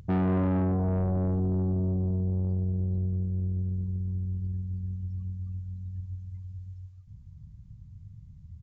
Single note played on an acoustic guitar from bottom E to the next octave E
acoustic, acoustic-guitar, guitar, pluck, single-note